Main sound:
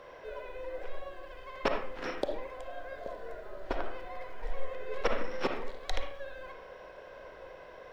mosquito